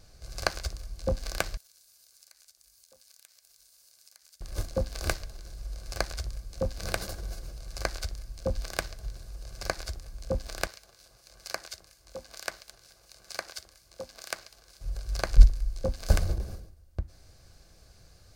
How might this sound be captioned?
RECORD END LOOP
A stereo recording of the end of a record looping with the needle down. Recorded through a floor speaker using
Stereo matched Oktava MC-012 cardioid capsules in an XY Array.
field-recording, sound-effect